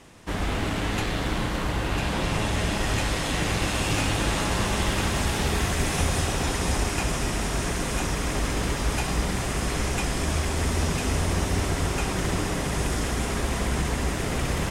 streetnoises, recorded in June 2011 at the crossing of Felberstraße / Linzerstraße / Johnstraße
noise, street, traffic